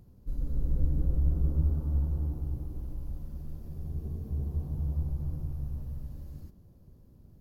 Tense creepy atmosphere - underground
Tense and creepy atmosphere in an cave like environment with a recurring breathing that gets each time more intense.
Atmosphere, Creepy, Horror, Spooky, Tense, Underground